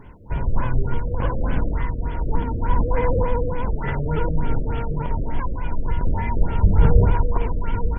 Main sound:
mosquito